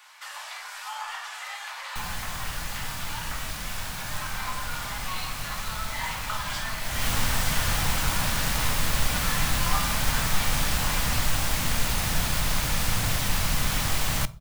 zuidplein-shoppingcentre(mono)
A short recording walking through the shopping centre at Rotterdam Zuidplein.